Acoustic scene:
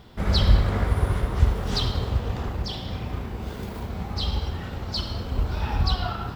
residential area